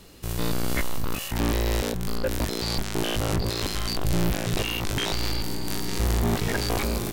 Hi-Tech Computer Glitch 1
If a computer is blowing up by itself or a robot has got a malfunction, then this sound can help you to create the right atmosphere.
It comes with different parts in the mix that can help editors and sound designers to obtain the right tone which they were looking for.
Enjoy
sci, fx, lo-fi, data-destruction, distortion, glitch, electric, sound-design, fi, digital, future, digital-distortion, Computer, Hi-Tech, futuristic, sfx, design, robot, sci-fi, freaky, sound